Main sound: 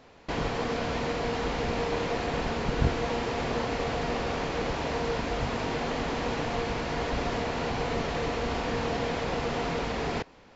fan